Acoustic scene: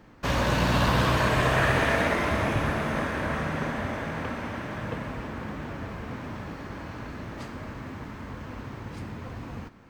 street